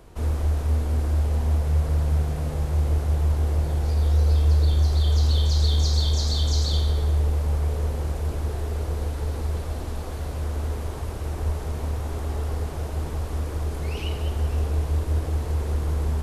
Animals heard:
Great Crested Flycatcher, Ovenbird